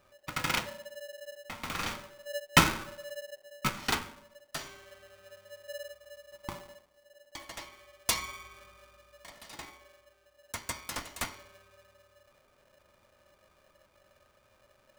metal hits
hits, metal